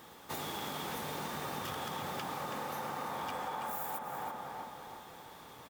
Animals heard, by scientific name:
Antaxius difformis